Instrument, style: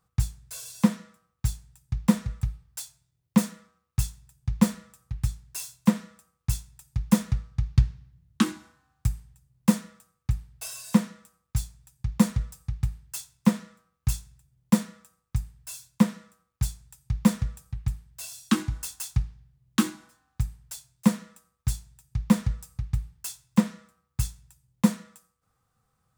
drum kit, funk